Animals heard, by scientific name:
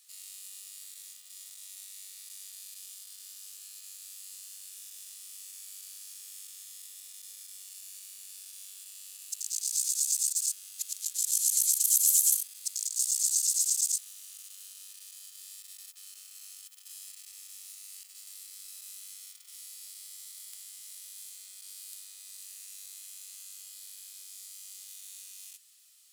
Chorthippus bornhalmi